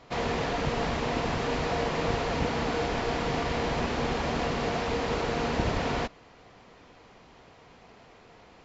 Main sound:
fan